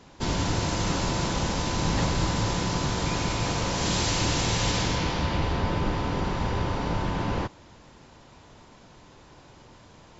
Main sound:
pump